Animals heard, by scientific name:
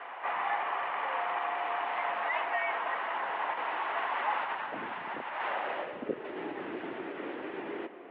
Ornebius kanetataki